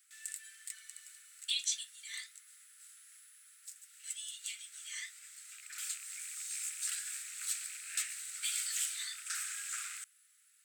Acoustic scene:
elevator